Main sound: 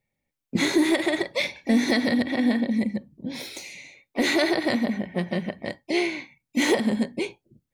laughter